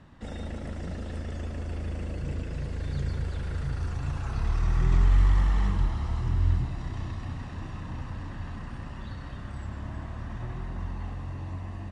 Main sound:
car